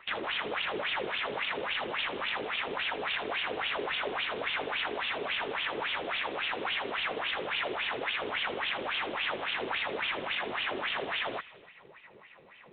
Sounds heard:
coffee machine, microwave, running water